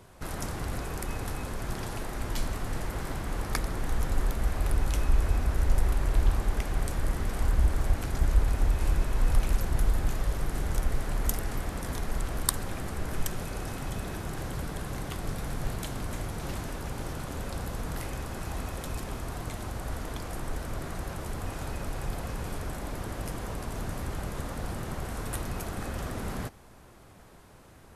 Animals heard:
Tufted Titmouse